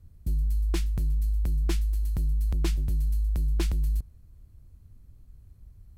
2 breaks, produced in Jeskola Buzz with individual percussive hits, back to back at 126 bpm.